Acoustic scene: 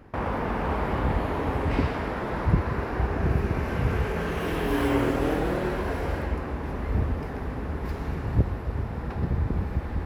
street